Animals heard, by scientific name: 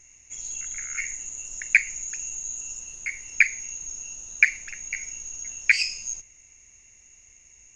Dendropsophus minutus, Leptodactylus podicipinus, Pithecopus azureus